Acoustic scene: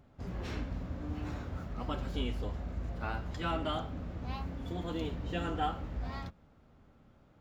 restaurant